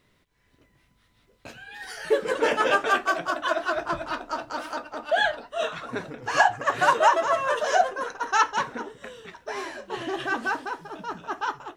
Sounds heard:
laughter, human voice